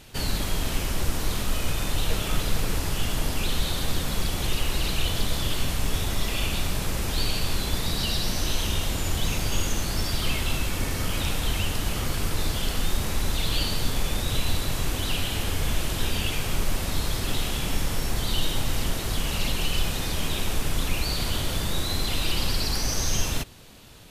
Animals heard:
Black-throated Blue Warbler, Black-throated Green Warbler, Brown Creeper, Eastern Wood pewee, Ovenbird, Red-eyed Vireo, Wood Thrush